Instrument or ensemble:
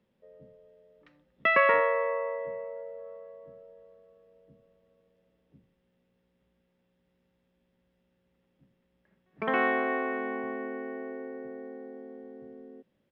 electric guitar